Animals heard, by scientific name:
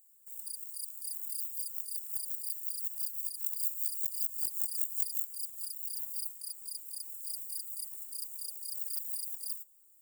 Pseudochorthippus parallelus